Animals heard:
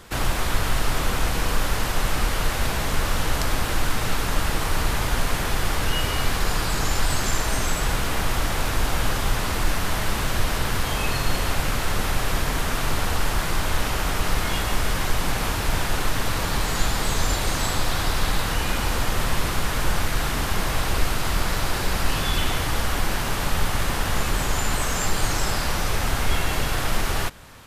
Black-throated Blue Warbler, Blackburnian Warbler, Ovenbird, Wood Thrush